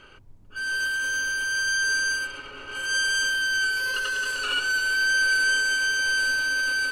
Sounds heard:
bowed string instrument, musical instrument, music